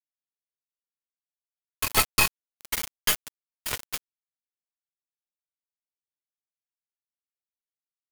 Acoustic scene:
kitchen